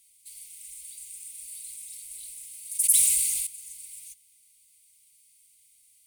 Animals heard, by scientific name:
Pholidoptera fallax